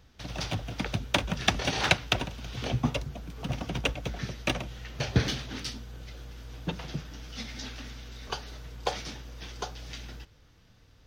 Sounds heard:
footsteps, keyboard typing, light switch